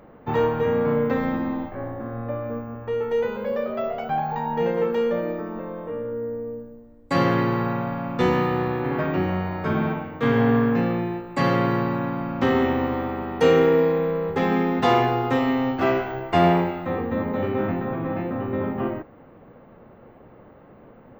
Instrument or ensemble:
solo piano